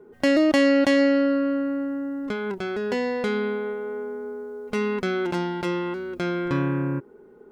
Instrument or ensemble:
acoustic guitar